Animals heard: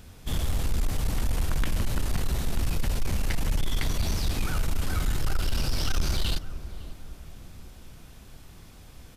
American Crow, Black-throated Blue Warbler, Chestnut-sided Warbler, Ovenbird, Pine Warbler, Veery, Yellow-bellied Sapsucker